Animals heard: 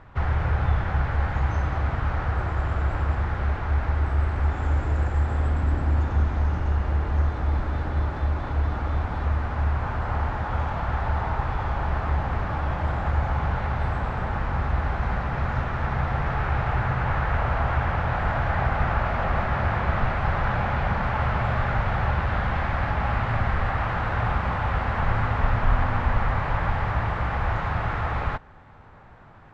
Black-capped Chickadee, unidentified bird